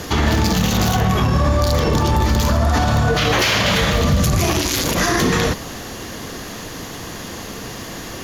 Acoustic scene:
cafe